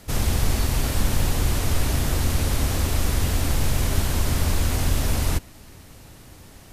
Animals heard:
Black-throated Green Warbler